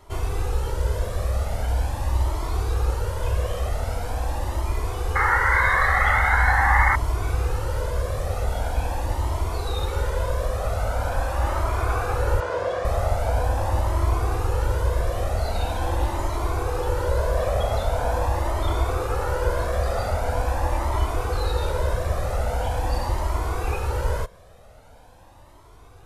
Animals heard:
Eastern Wood-Pewee, Red-winged Blackbird, Wood Thrush, unidentified bird